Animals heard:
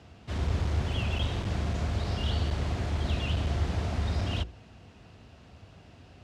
Red-eyed Vireo